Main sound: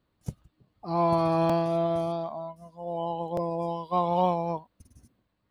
throat clearing